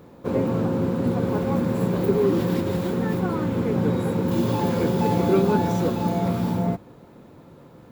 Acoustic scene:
subway